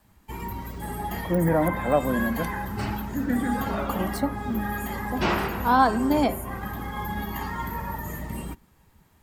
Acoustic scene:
restaurant